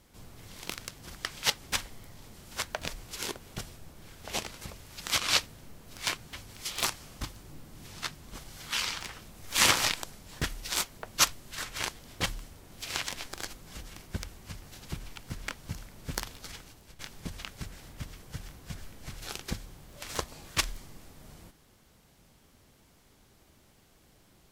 paving 03b slippers shuffle tap
Shuffling on pavement tiles: slippers. Recorded with a ZOOM H2 in a basement of a house: a wooden container filled with earth onto which three larger paving slabs were placed. Normalized with Audacity.
steps, footstep, step